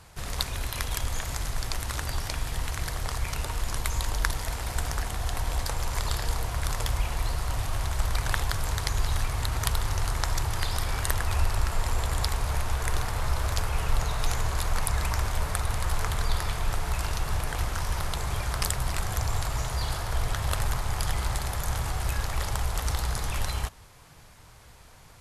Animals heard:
Gray Catbird, Wood Thrush